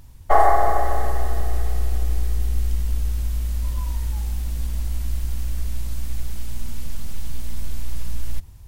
springmic pophifi
My first experimental attempt at creating impulse responses using a balloon and impact noises to create the initial impulse. Some are lofi and some are edited. I normalized them at less than 0db because I cringe when I see red on a digital meter... after reviewing the free impulse responses on the web I notice they all clip at 0db so you may want to normalize them. They were tested in SIR1 VST with various results. Recorded with "magic microphone", China's slave labor answer to the spring reverb, courtesy of Walmart, where some of the lofi impulses were actually recorded.
convolution, free, impulse, ir, response, reverb, spring, vintage